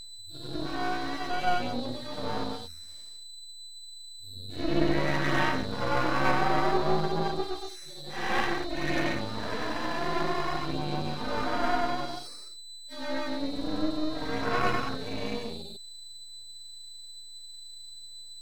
A heavily processed and looped sample from the spectrum synth room in Metasynth. There is resonance on the lows and it is slowed down, but you can still tell it is made from a female voice. The original input was myself singing part of the song Strangest Thing originally sung by Clare MAguire.
voice, voice-sample, metasynth, spectrum-synthesizer, hiss, processed-voice, female-voice, robotesque